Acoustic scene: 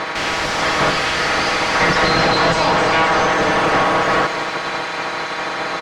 bus